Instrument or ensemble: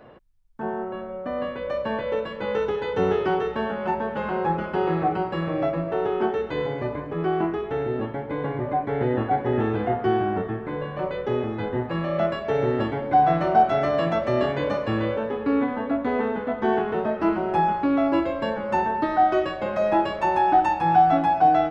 solo piano